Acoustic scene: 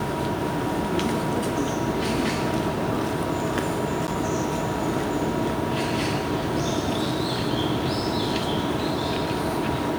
park